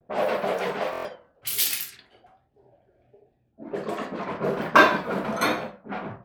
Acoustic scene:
restroom